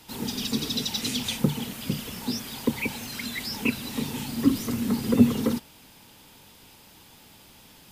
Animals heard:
Mariqua Sunbird